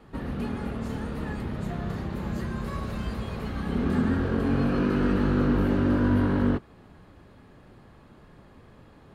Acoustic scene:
street